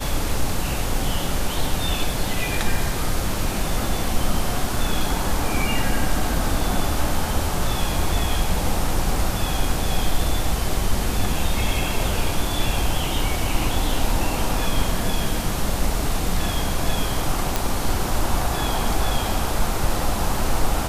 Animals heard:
Black-capped Chickadee, Blue Jay, Scarlet Tanager, Wood Thrush